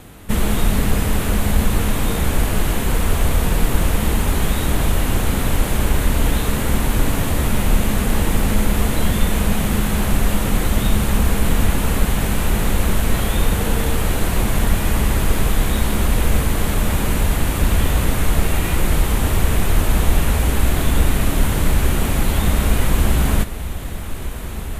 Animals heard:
Yellow-bellied Flycatcher